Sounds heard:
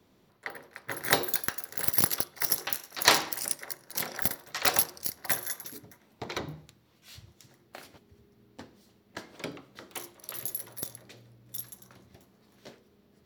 keychain